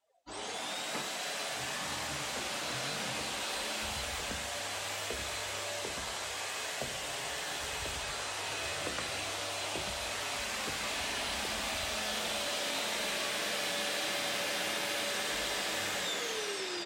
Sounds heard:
footsteps, vacuum cleaner